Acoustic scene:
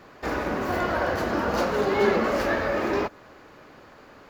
crowded indoor